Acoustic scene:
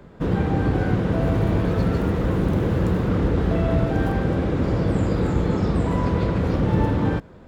park